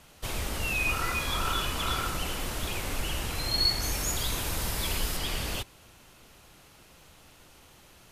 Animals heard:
American Robin, Common Raven, Hermit Thrush